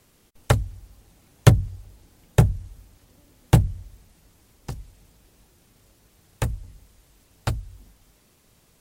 Bashing, Car Interior, Singles, A
Raw audio of bashing several times on the interior of a car. This version is with single bashes at regular intervals.
An example of how you might credit is by putting this in the description/credits: